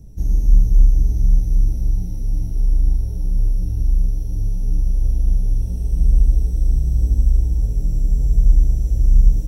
IMG 4342 1kla
the sample is created out of an image from a place in vienna
Thalamus-Lab, synthesized, image